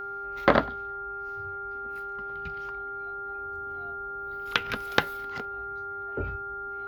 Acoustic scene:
kitchen